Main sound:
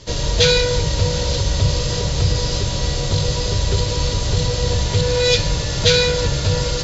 slide rail